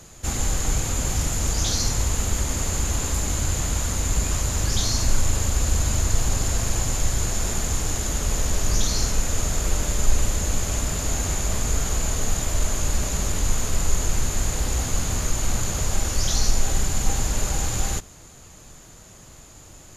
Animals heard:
Cabanis's Wren